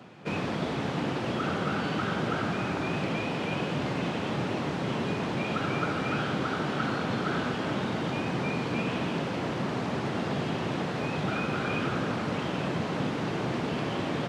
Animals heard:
American Crow, Red-eyed Vireo, Tufted Titmouse